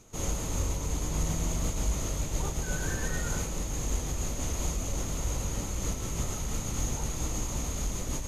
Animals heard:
Long-tailed Manakin